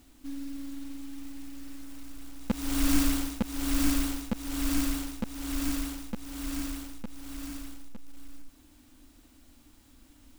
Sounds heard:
piano, keyboard (musical), musical instrument, music